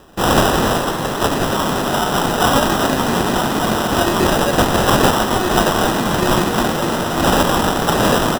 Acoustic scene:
bus